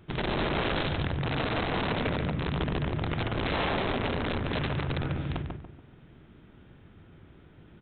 AMBPubl people walking up and down an echoey spiral staircase TK SASSMKH8020
Quite a few people walking up the 164 spiral steps of the Astoria Column as I walk down. It is quite narrow, crowded, and dizzying.
Microphones: Sennheiser MKH 8020 in SASS
Recorder: Zaxcom Maxx
ambience, crowd, echo, field-recording, people, reverb, spooky, talking, voices